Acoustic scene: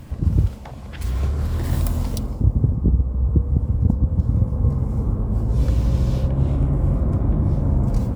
car